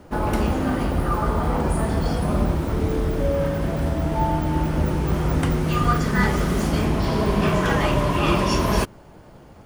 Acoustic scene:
subway station